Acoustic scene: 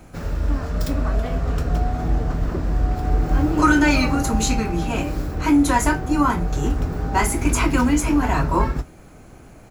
bus